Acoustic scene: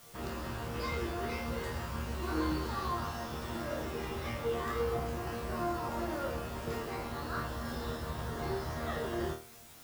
residential area